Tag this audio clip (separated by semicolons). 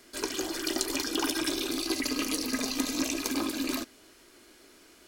toilet; peeing; pee; stream; urinating